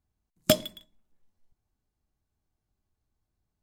opening the flip-top closure of a 1 litre beer bottle
recorded during the recording of a podcast
with a beyerdynamic dt 297 mk2 headset